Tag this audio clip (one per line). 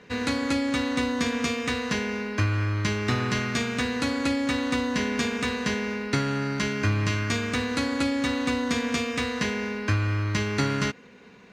Records
acoustic-piano
Piano
Keys
melody